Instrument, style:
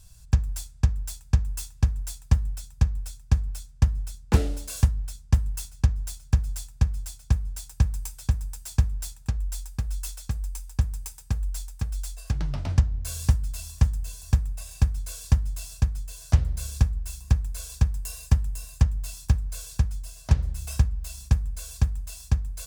drum kit, dance